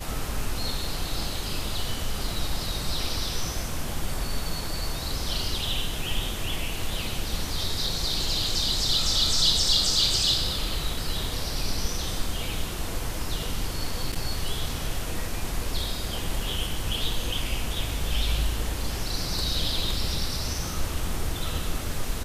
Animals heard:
Black-throated Blue Warbler, Black-throated Green Warbler, Mourning Warbler, Ovenbird, Red-eyed Vireo, Scarlet Tanager